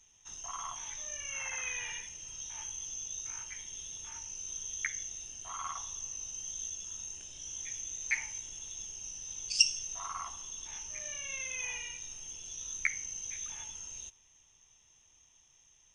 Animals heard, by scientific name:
Dendropsophus minutus, Phyllomedusa sauvagii, Physalaemus albonotatus, Pithecopus azureus, Scinax fuscovarius